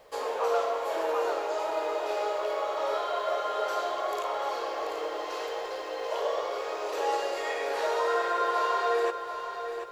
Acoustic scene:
cafe